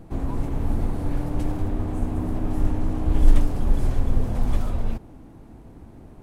Bus inside sm
Recorded on Public Transit in downtown Vancouver on a Zoom H5.
There is some variation in levels as I was riding the levels while
recording.
bus, field-recording, public